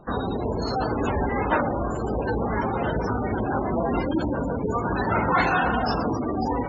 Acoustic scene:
restaurant